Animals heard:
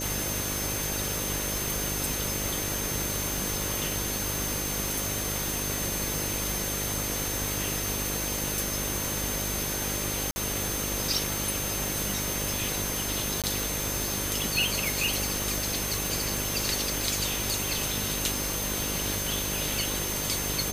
African Paradise-Flycatcher, Common Bulbul